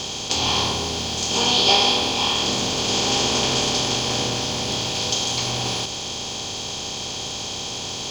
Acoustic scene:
elevator